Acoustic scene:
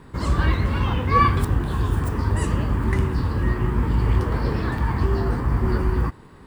park